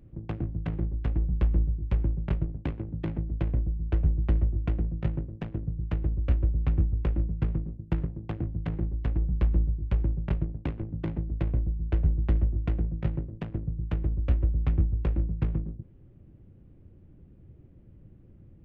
90s DUB BASS
low, edm, wobble, dubstep, bass, sub, LFO, effect, free-bass, Dub, Wobbles